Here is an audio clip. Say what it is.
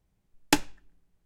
egg being broken